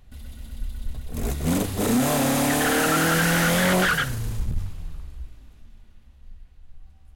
The car being pulled away very aggressively.
Aggressive, Lotus, Sports-Car, Tire-spin